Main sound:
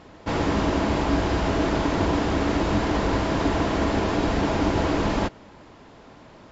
fan